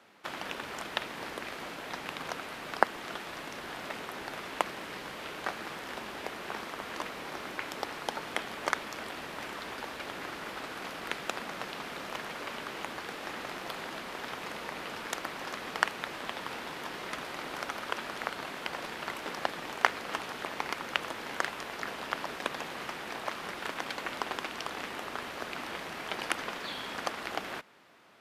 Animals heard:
Blue-headed Vireo